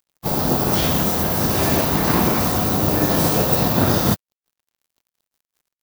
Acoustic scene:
elevator